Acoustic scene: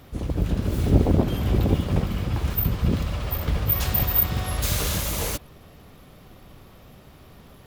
street